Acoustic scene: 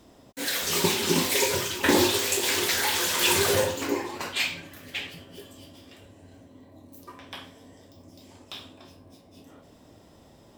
restroom